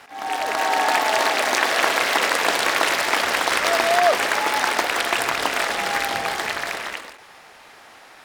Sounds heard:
applause, human group actions